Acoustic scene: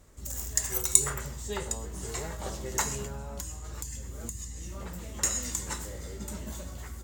restaurant